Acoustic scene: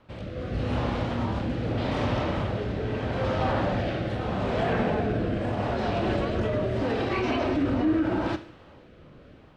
crowded indoor